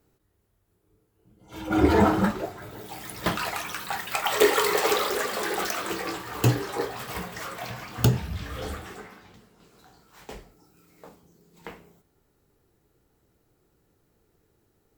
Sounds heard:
footsteps, light switch, toilet flushing